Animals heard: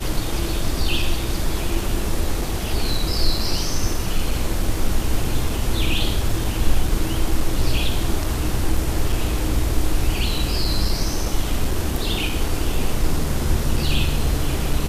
Black-throated Blue Warbler, Ovenbird, Red-eyed Vireo